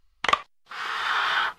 A checkpoint being created. Used in POLAR.